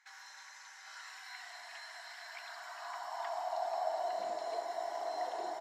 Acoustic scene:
restroom